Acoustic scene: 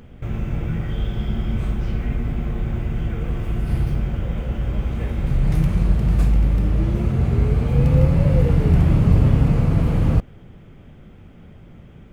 bus